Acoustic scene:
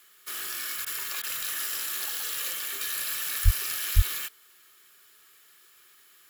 restroom